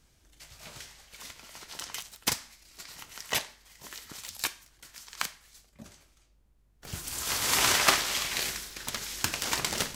Ripping Paper
Playing around with paper
Recorded with Zoom H2. Edited with Audacity.
rip, ripping, cut, paper, object, cutting, rustle